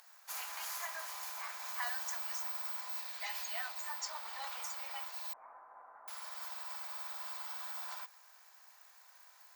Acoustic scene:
bus